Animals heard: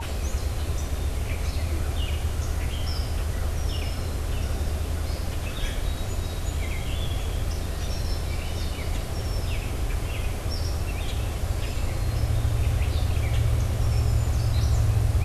Gray Catbird, Red-winged Blackbird